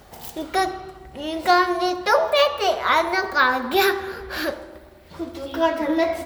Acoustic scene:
elevator